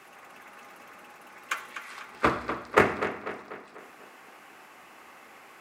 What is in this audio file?
AMBIENTES DE FOLEY sonido del auto puertas al cerrar